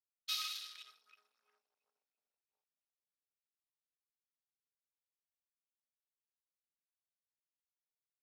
MSfxP Sound 255
Music/sound effect constructive kit.
600 sounds total in this pack designed for whatever you're imagination can do.
You do not have my permission to upload my sounds standalone on any other website unless its a remix and its uploaded here.
effect, fx, Menu, music, percussion, sound, stab, synth, UI